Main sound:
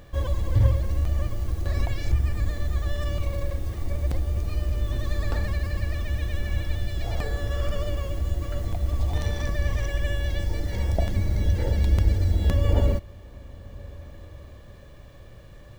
mosquito